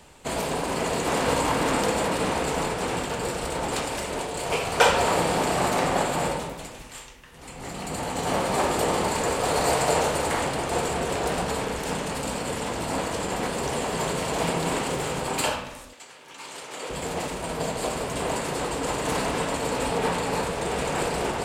metal shop hoist chains thick rattle pull on track slow softer
chains, hoist, metal, pull, rattle, shop, thick, track